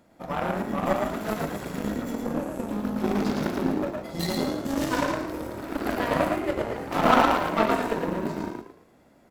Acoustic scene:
cafe